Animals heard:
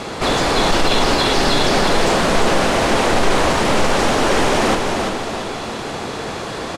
Ovenbird